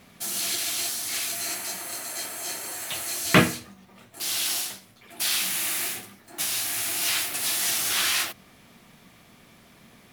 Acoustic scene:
restroom